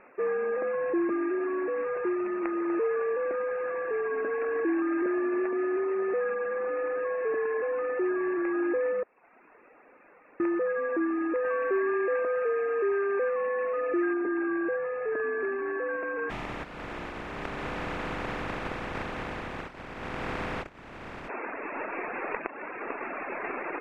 14078.03 kHz LSB
Signals recorded at 14078.03 kHz, lower sideband.
signals, transmission